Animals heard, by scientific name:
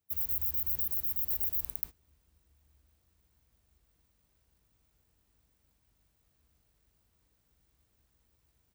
Platycleis affinis